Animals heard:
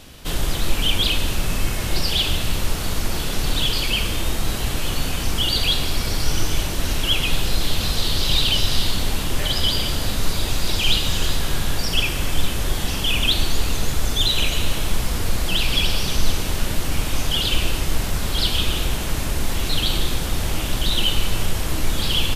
Black-and-white Warbler, Black-throated Blue Warbler, Eastern Wood pewee, Ovenbird, Red-eyed Vireo